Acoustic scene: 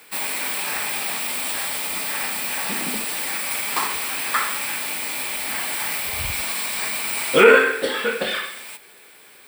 restroom